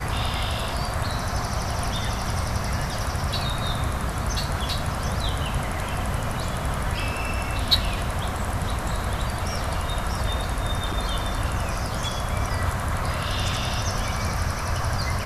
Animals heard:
Gray Catbird, Red-winged Blackbird, Song Sparrow, Swamp Sparrow